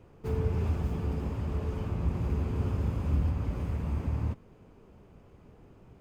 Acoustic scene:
bus